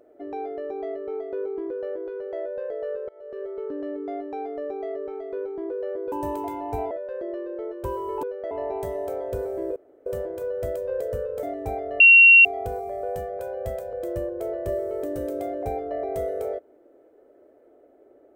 spacesuit tribute
An unfinished electronic musical theme with sci-fi and somewhat funny mood that can be used as a soundtrack or a titles music.